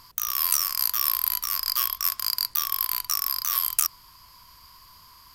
lasers (foley) 1-2
Laser shooting (Foley)
laser, shooting